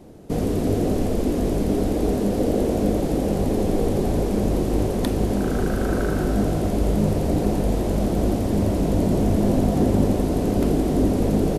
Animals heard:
Downy Woodpecker